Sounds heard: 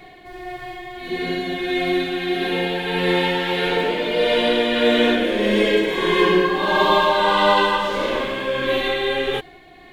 singing, musical instrument, human voice, music